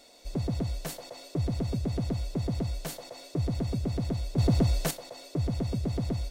noisy dubstep loop
just a short drum loop :)
drum, 120bpm, drums, dubstep, loop, synthesizer